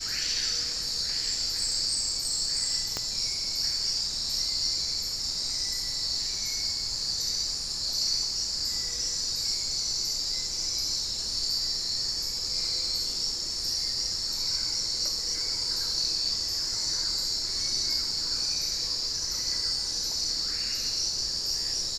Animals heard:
Hauxwell's Thrush, Screaming Piha, Thrush-like Wren